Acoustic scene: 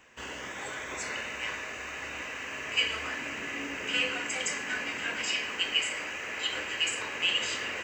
subway